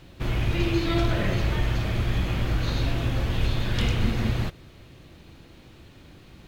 Academic Hall Atmosphere
The sound of a not-so-busy academic hall.
academic, atmosphere, hall, sound, wild